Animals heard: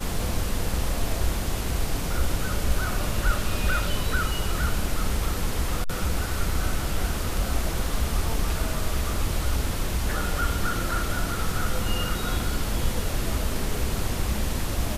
American Crow, Hermit Thrush